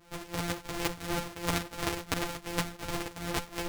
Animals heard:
Warbling White-eye